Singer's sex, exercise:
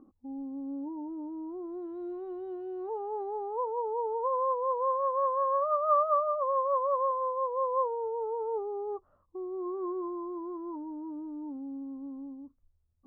female, scales